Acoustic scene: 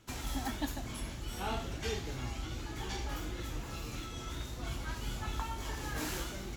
restaurant